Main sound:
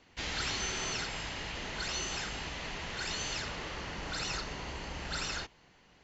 slide rail